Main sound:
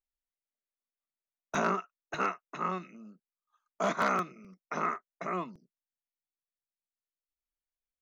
throat clearing